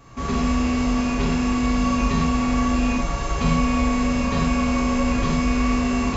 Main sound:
slide rail